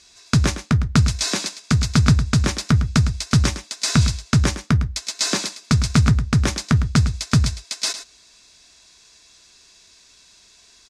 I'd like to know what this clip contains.
A collection of sounds created with Electribe MX1 in Vemberaudio Shortcircuit, some processing to get Toms & Hats, and a master multiband limiter to avoid peaks.
Col.leció de sons creats amb una Electribe MX1 samplejats i mapejats en Vemberaudio Shortcircuit, on han sigut processats per obtenir Toms, Hats i altres sons que no caben dins dels 9. Per evitar pics de nivell s'ha aplicat un compressor multibanda suau i s'ha afegit una lleugera reverb (Jb Omniverb) per suavitzar altres sons.
Enjoy these sounds and please tell me if you like them.
Disfrutad usando éstos sonidos, si os gustan me gustará saberlo.
Disfruteu fent servir aquests sons, si us agraden m'agradarà saber-ho.
Shortcircuit, StudioOne, JuliusLC, Electribe, Vemberaudio, EMX1